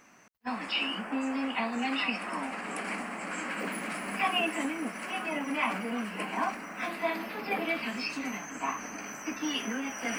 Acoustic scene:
bus